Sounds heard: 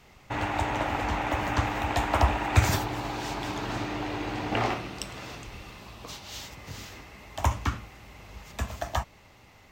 keyboard typing